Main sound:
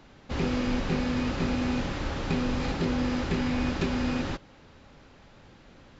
slide rail